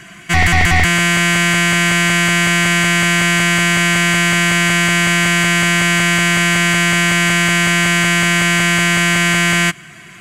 Digital error
Digital clock error through S/PDIF port of M-Audio 1814 sound card. Very common.
Fail, Bug, Error, SPDIF, Digital